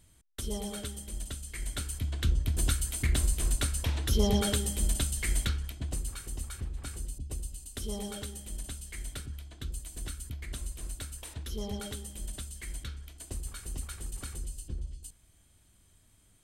ELECTRO LOOP
electro synth loop
electro, house, loop, synth, techno